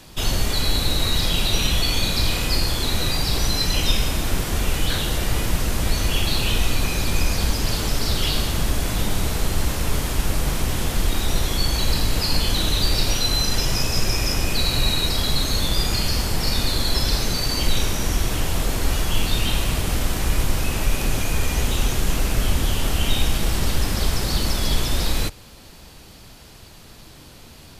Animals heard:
Black-and-white Warbler, Eastern Wood pewee, Ovenbird, Red-breasted Nuthatch, Red-eyed Vireo, Tufted Titmouse, Winter Wren